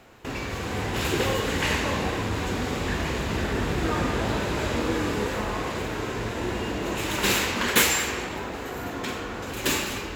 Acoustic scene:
crowded indoor